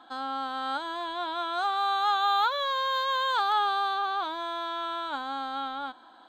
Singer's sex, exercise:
female, arpeggios